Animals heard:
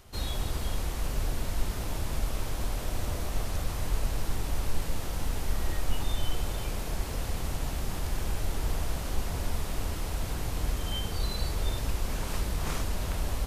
Hermit Thrush